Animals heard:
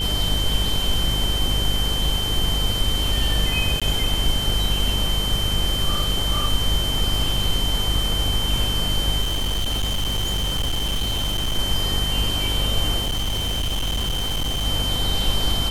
Common Raven, Hermit Thrush, Ovenbird, Red-eyed Vireo